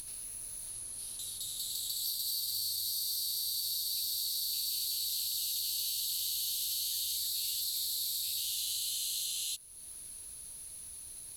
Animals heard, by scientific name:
Neocicada hieroglyphica